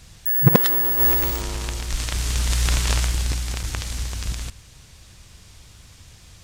Sound effect of a TV turning on to a static channel.
This sound was created for the video 'LAS AMISTADES - Novela Mexicana' from CANES Produções.
You can use this sound in any way you want.
blip, noise, static, television, turn-on, tv